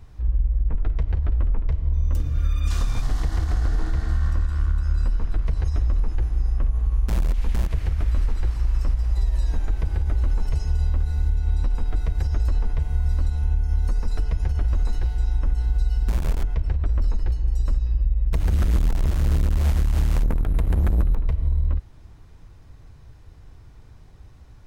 olabunny2Xcenourabigode
space, future, sounds, wave, star, SUN, radio